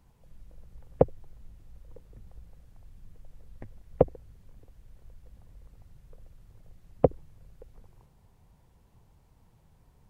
Alcantarillado ciego
Date: 08-10-2010
Time: 05:05 A.M.
At my feet in the ground there is a trapdoor to the sewer system. The total length of the microphone and the cable is 10 meters and 28 centimeters.
The entry to the sewer allows me to go down 3 meters [ more or less ], and there I find a hole where I slide the micro. After this operation I still have 3 meters of cable outside the little hole and I am a bit affraid because I don't know if there is water or something that can break the microphone, so I stop sliding it down.
I can't know what I listen now but I like it a lot.
The microphone used for this recording is a Rode NTG2 and in this occasion I lost the "cover" of it when I returned and recovered the cable and the micro up.
The location of this recording is : Terrassa, in Spain.
By the way, I love the interval of vibrations that start at 07':10"
city, clicks, dark, field-recording, obscure, sewer, underground, vibrations